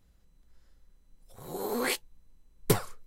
NPX Throat Clearing and Spit %22puh%22 3